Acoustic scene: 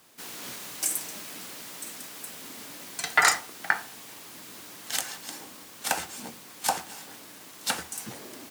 kitchen